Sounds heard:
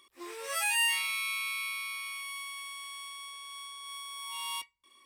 harmonica, musical instrument, music